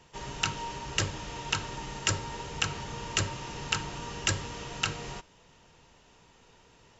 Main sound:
valve